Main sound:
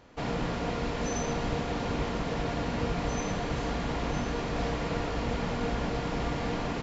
fan